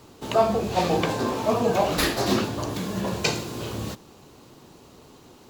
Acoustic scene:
restaurant